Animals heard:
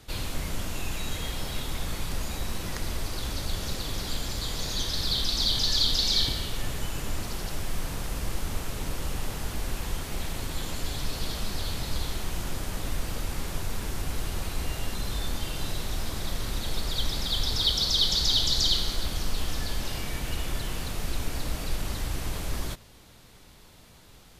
Black-capped Chickadee, Hermit Thrush, Ovenbird, Rose-breasted Grosbeak